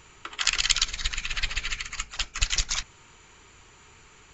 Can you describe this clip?
This sound is just a stylo rubbing against a wall,but im gonna improve it with FL studio 8 but just for now, i upload this